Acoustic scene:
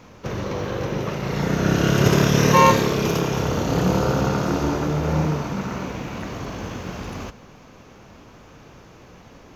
street